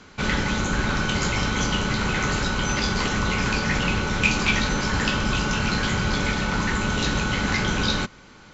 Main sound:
pump